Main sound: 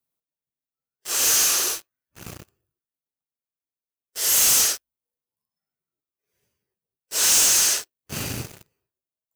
sigh